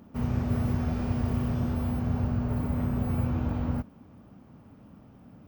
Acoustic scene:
bus